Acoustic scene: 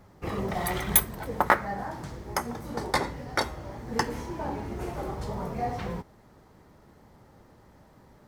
restaurant